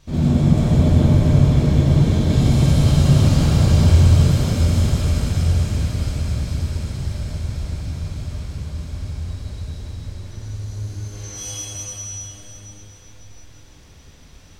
Steam-Train Molli - with whistle and arrival
Steam-Train Molli from Kühlungsborn (Germany) with whistle...
recorded in Jun/2015 on zoom H2 with buildin microphones
cut ´n fades over Audacity
molli, steam, train